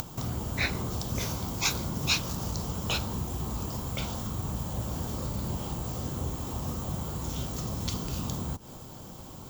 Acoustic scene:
park